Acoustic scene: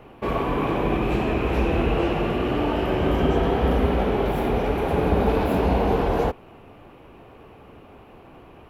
subway station